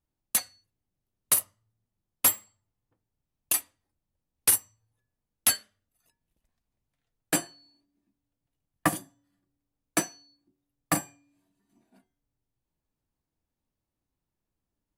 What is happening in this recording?
Blade sounds on wood